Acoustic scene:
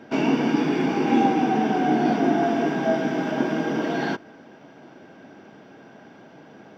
subway